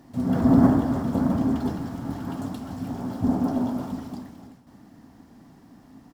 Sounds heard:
thunder, rain, thunderstorm, water